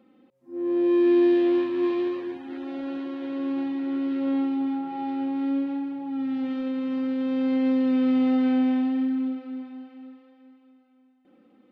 The Witch house 3
Hello friends!
HQ dark ambient pad. Best used for horror movie, game dark scene etc.
Just download!
Enjoy! And best wishes to all indie developers!
ambience, ambient, atmosphere, cinematic, dark, drama, drone, film, horror, pad, scary, sinister, soundesign, synth, terror